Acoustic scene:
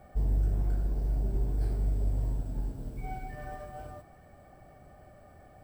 elevator